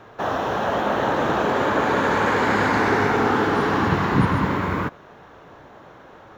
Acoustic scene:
street